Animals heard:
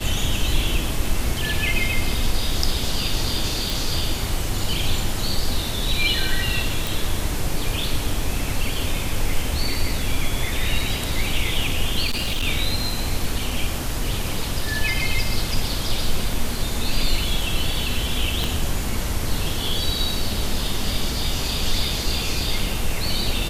Black-and-white Warbler, Blackburnian Warbler, Eastern Wood pewee, Ovenbird, Red-eyed Vireo, Rose-breasted Grosbeak, Veery, Wood Thrush